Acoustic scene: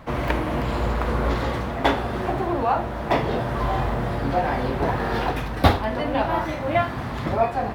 cafe